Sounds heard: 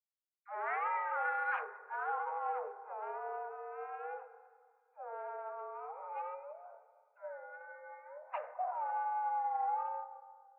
crying and sobbing, human voice